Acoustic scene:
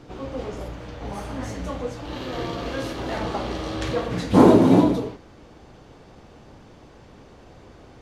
cafe